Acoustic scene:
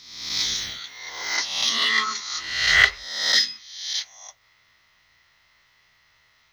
elevator